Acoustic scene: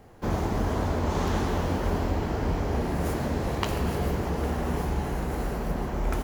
subway station